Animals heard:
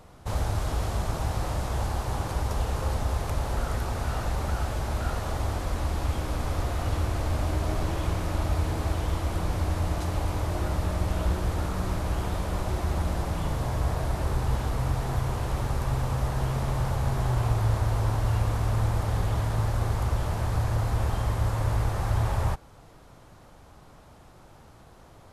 American Crow